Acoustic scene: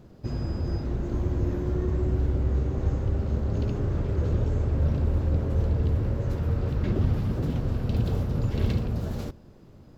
bus